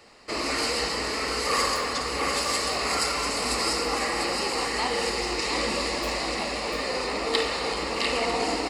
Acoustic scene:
subway station